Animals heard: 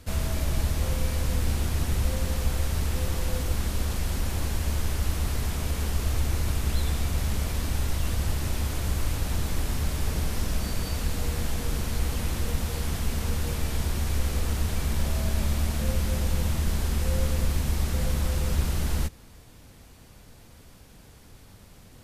Black-throated Green Warbler, Blue-headed Vireo, Mourning Dove